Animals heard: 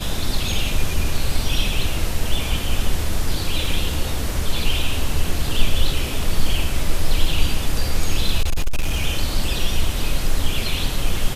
Red-eyed Vireo, Song Sparrow